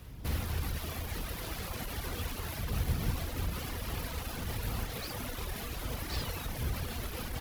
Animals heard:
Hawaii Amakihi